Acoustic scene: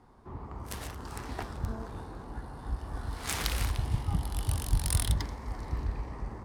park